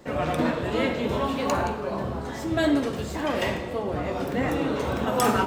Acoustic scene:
restaurant